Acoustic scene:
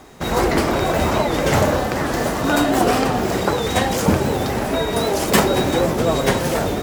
subway station